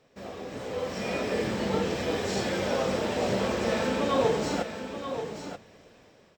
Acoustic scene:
cafe